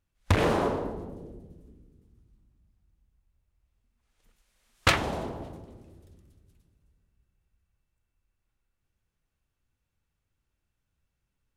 metal thuds kicks resonant
kicks, metal, resonant, thuds